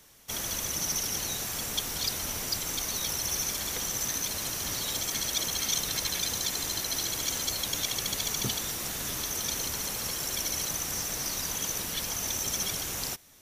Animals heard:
Blacksmith Lapwing